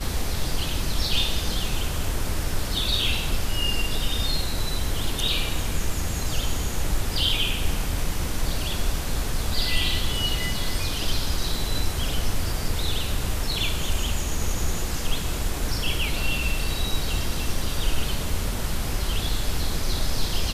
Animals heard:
Black-capped Chickadee, Hermit Thrush, Ovenbird, Red-eyed Vireo